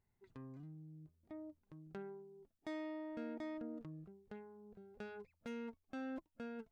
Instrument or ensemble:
acoustic guitar